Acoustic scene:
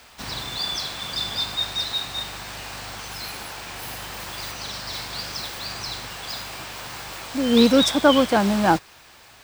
park